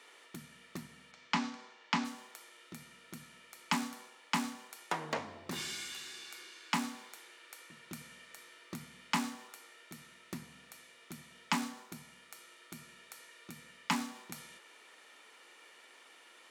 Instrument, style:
drum kit, rock